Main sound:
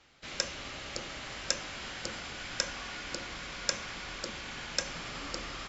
valve